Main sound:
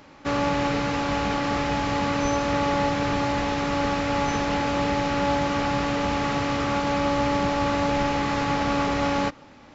fan